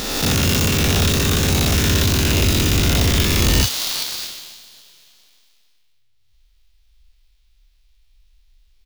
Future Machinegun
A synthesized sound that can be used for a future/alien weapon, with final
overheating included.
shot, snails, weird, sci-fi, digital, weapon, future, strange, laser, gun, sound-design, alien, abstract